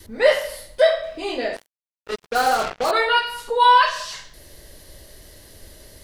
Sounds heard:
female speech and woman speaking, yell, speech, human voice, shout